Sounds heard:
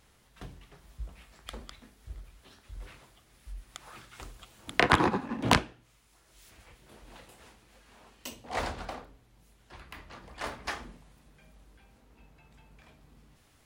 footsteps, phone ringing, window open close